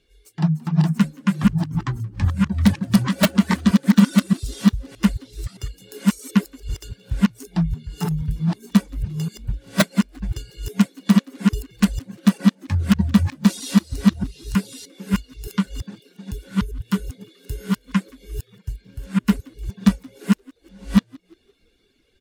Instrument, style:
drum kit, latin